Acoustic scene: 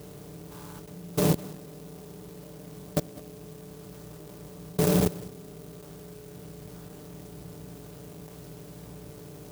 kitchen